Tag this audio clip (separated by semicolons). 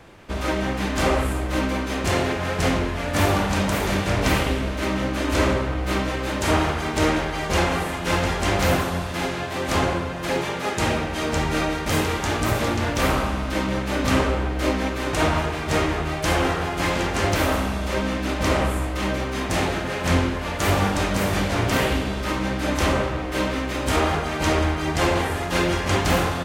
Dark; Epic; Film; Film-Score; Movie-Score; Orchestral; Strings